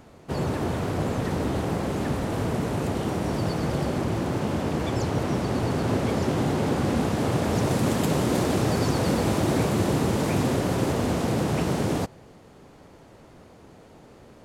windy birch forest with birds
wind with birds in a birch forest
Mass of wind and details on the young leaves of birch threes.
Some birds through the wind.
recorded in Birkenau, Poland, spring 2007
recorded with Shoeps AB ortf
recorded on Sounddevice 744T
Listen also to» "Wind in birches"
birch, birds, field-recording, forest, leaves, nature, Poland, spring, trees, wind